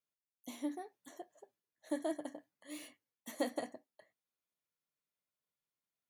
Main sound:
laughter